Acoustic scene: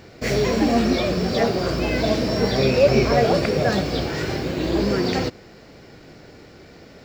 park